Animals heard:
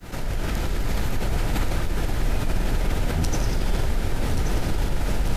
Black-capped Chickadee